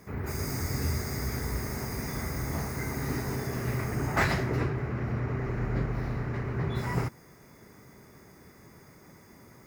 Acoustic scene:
bus